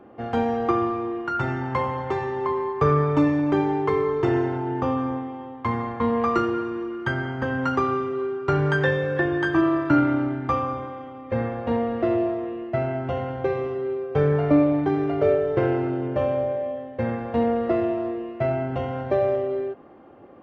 Made with fl keys, layered piano notes, can be used as anything you want.
Anime, background, beautiful, drama, dramatic, film, increasing, movie, piano, Relaxing, sakura